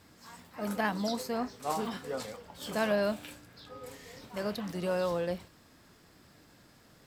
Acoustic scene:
restaurant